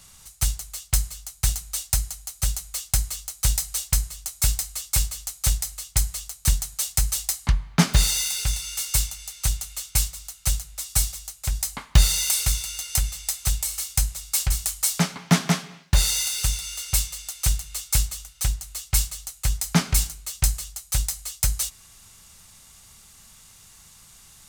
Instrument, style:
drum kit, rock